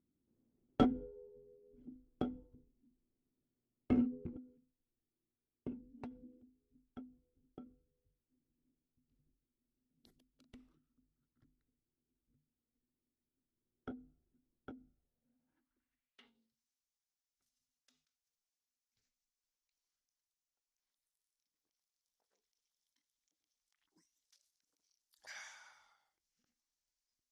I set down a full, unopened can of beer several times on a hard surface. Then I opened the can of beer. Then I placed it down again and flexed the aluminum a bit. Finally, I took a long gulp of beer and let out a satisfied "Ahhhhhh!" Now I'm drinking the beer as I upload this file. Mmmmmm... beer.
crack, gulp, sip, can, booze, guzzle, beer, drink